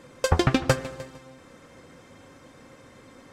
I made these sounds in the freeware midi composing studio nanostudio you should try nanostudio and i used ocenaudio for additional editing also freeware
desktop, event, intro, effect, sound, click, startup, bleep, bootup, game, blip, sfx, application, clicks, intros